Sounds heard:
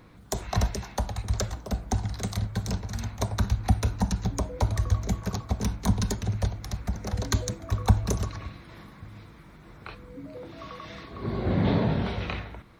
keyboard typing, phone ringing, wardrobe drawer open close